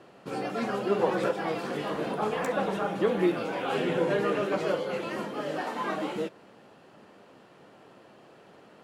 Ambiente - churrasqueria
Environment of a tipical "churrasco" restaurant
MONO reccorded with Sennheiser 416
bar, people, restaurant